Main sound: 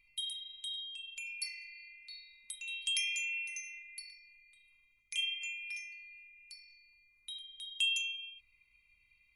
bell